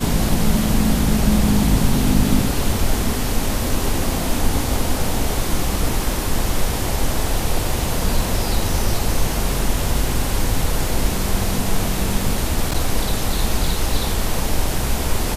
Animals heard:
Black-throated Blue Warbler, Ovenbird